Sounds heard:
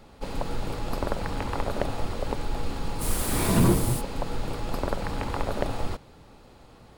mechanisms